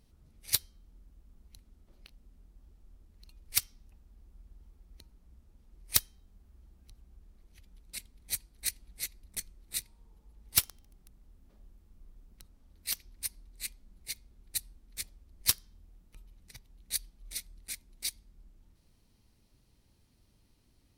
cigarette lighter
Lights several times, including flint wheel turns to try to get the flint crackling sound.